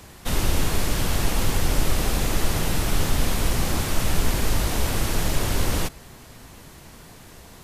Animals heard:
Hermit Thrush